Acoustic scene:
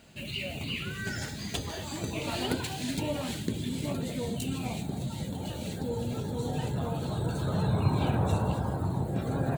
park